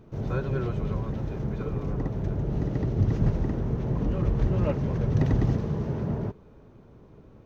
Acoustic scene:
car